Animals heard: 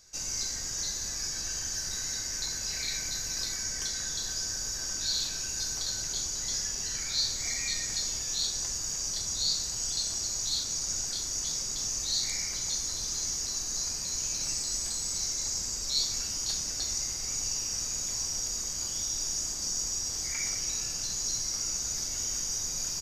Black-faced Antthrush, Buff-throated Woodcreeper, Hauxwell's Thrush